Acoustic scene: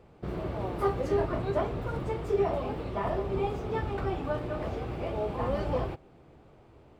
subway